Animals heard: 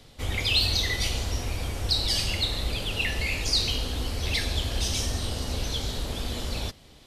Gray Catbird, Ovenbird